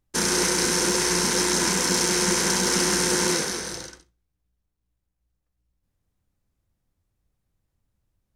80's Oster blender filled with water.